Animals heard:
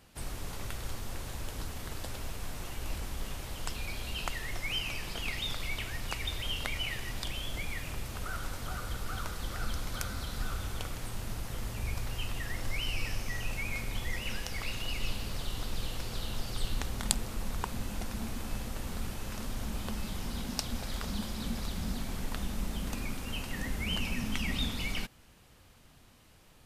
American Crow, American Goldfinch, Black-throated Blue Warbler, Chestnut-sided Warbler, Ovenbird, Red-breasted Nuthatch, Rose-breasted Grosbeak